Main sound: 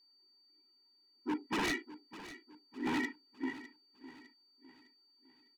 throat clearing